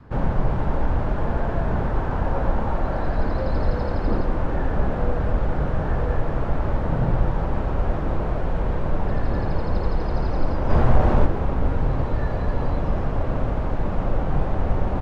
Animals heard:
Blue Jay, Dark-eyed Junco, Yellow-rumped Warbler